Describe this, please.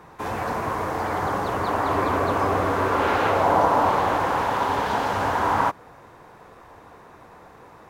Ambience, garden, afternoon, summer, Foggy, Ordrup
A nice summer ambience in denmark. Birds are singing, and a light wind is whistling in the trees